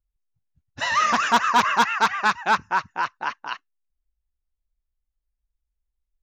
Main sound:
laughter